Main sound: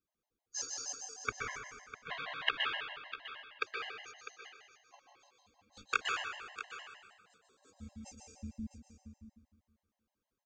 sniff